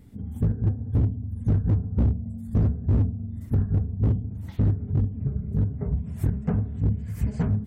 El furruco o furro es un tambor con cuero y una varilla, Suele utilizarse en la música tradicional navideña, así como en la gaita zuliana y los aguinaldos.Tambien se utiliza, en algunos pueblos, en la parranda.está constituido por una caja de madera, cilíndrica y ligeramente cónica, está cubierta por una membrana de cuero seco, vibrante. fijada al tambor con tirantes metálicos, de modo de poder templarla de acuerdo a las necesidades y gusto del intérprete. En el centro de la membrana va fijada una espiga de madera, de poco más de un centímetro de diámetro, cuyo extremo, romo, va engastado en el cuero, y es atado fuertemente por el lado opuesto de la membrana. Dicha espiga de madera, de unos 7 centímetros de longitud, tiene forma cónica, y va aguzada en la punta. Esto tiene por objeto el que en el extremo libre va colocada una varilla de caña, de unos 125 centímetros de longitud.
cuero, furro, Furruco, gaitas, musica, parranda-venezolana, percusion